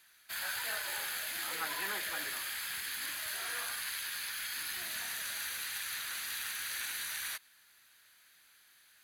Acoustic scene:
restaurant